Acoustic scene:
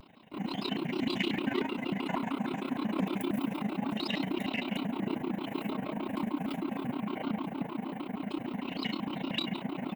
park